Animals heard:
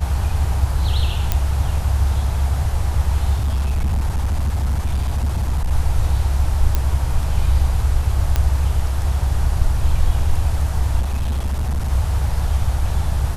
Red-eyed Vireo